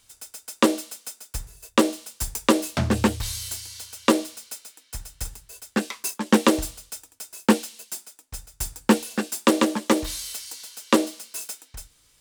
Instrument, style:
drum kit, rock